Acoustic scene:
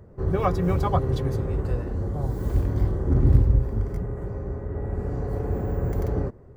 car